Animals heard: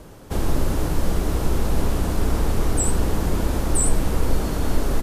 Black-throated Green Warbler, White-throated Sparrow